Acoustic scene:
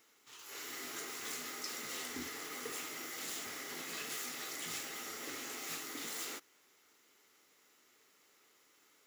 restroom